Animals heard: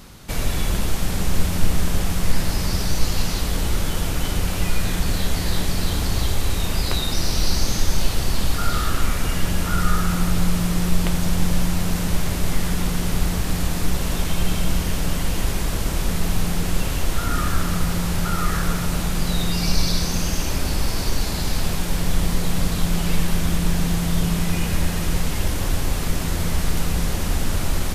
American Crow, Black-throated Blue Warbler, Chestnut-sided Warbler, Ovenbird